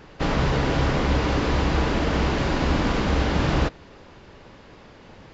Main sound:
fan